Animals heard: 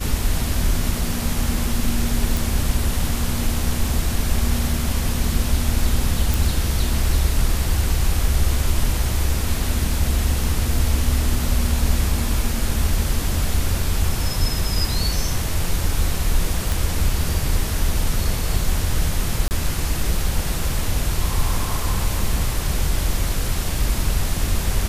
Black-throated Green Warbler, Hairy Woodpecker, Ovenbird